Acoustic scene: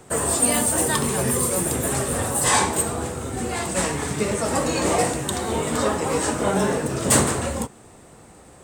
restaurant